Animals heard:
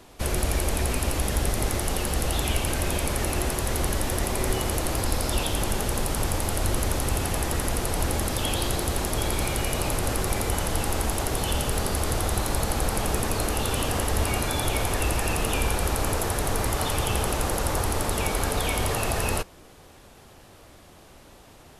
Baltimore Oriole, Red-eyed Vireo